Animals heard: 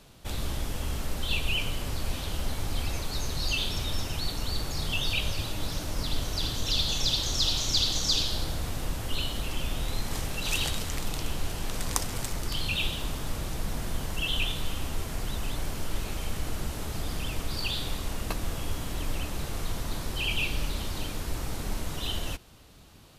Eastern Wood pewee, Indigo Bunting, Ovenbird, Red-eyed Vireo